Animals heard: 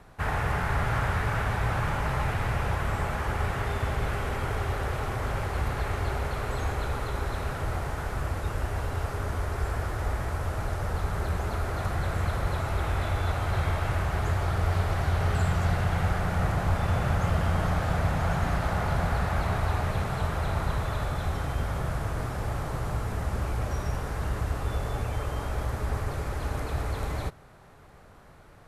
Black-capped Chickadee, Northern Cardinal, unidentified bird